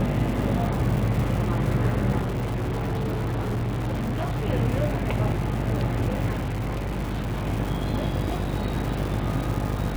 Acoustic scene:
subway